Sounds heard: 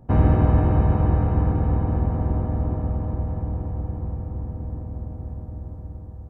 piano, keyboard (musical), musical instrument, music